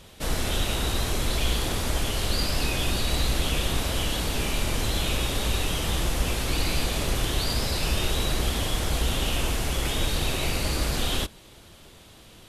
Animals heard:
Eastern Wood-Pewee, unidentified bird